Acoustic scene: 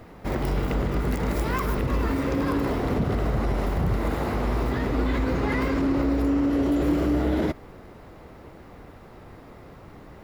residential area